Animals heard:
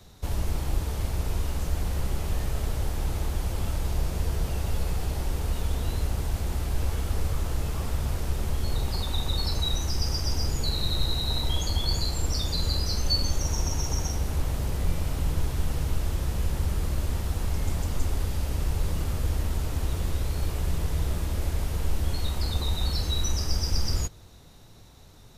Eastern Wood pewee, Winter Wren